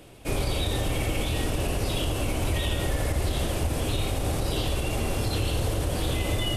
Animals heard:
Red-eyed Vireo, Wood Thrush